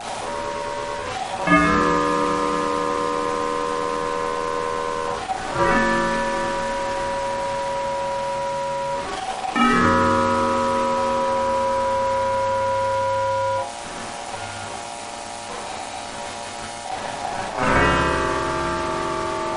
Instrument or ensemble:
electric guitar